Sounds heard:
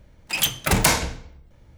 slam, door, domestic sounds and home sounds